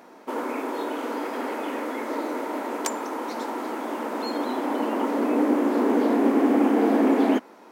Close-up song of a Garden Warbler. Some other birds in the background. Recorded with a Zoom H2.